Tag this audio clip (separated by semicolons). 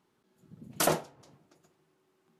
close; closing; door; field-recording; shut; slam; slamming; wood; wood-door; wooden; wooden-door